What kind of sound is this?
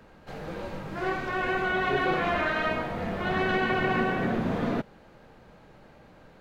trumpete being played by a musician at mexicos city downtown
musico en la calle del centro de la ciudad de mexico tocando trompeta,
general-noise, ambiance, ambient, atmosphere, soundscape, traffic, ambience, field-recording, cars, city, mexico, noise, people, street